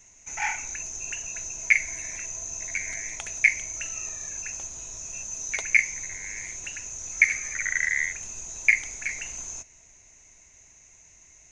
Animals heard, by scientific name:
Leptodactylus podicipinus, Physalaemus albonotatus, Pithecopus azureus, Scinax fuscovarius